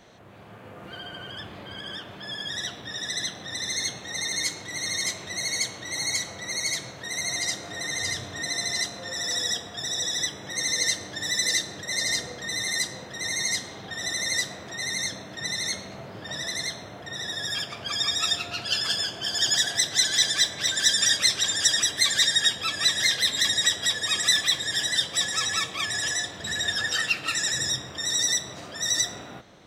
20190323.kestrel.male.female
A male Lesser Kestrel (Falco naumanni) screeching, then answer from the female in her own distinctive voice. City hum in background. Recorded in late afternoon on my rooftop, using Audiotechnica BP4025 into Sound Devices Mixpre-3 with limiters off.